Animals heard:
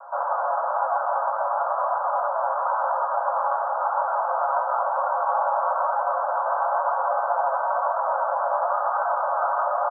American Crow